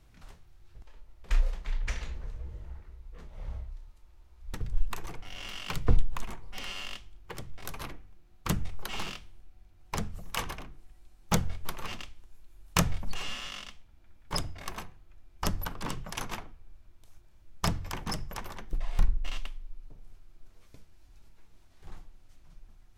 puertas y cerraduras crujientes
attempting to unlock an old creaking wooden door
creaking, doors, unlocking, wooden